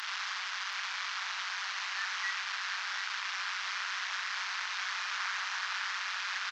The recording was made on 30. 05. 2022. in Budapest, Liszt Ferenc International Airport. Not the best quality but usable.